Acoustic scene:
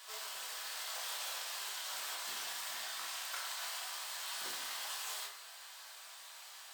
park